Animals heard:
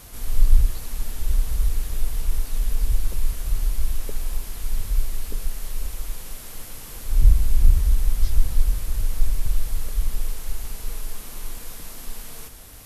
Eurasian Skylark, Hawaii Amakihi